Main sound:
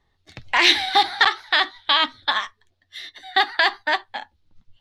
laughter